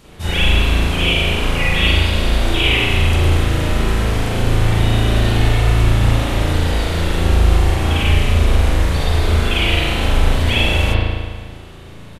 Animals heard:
Scarlet Tanager